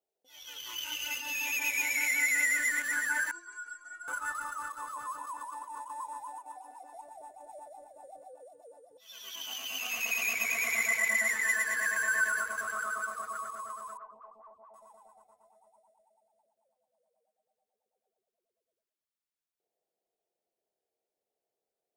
This is a very short clip i created using the ipad app Animoog.
This clip contains two consecutive tones intended to imitate some form of alien spaceship's engines.